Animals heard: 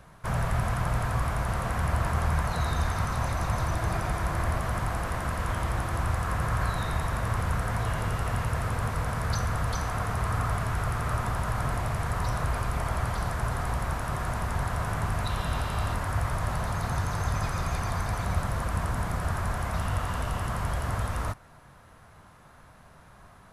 American Robin, Red-winged Blackbird, Swamp Sparrow